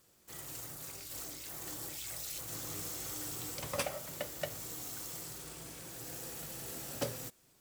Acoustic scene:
kitchen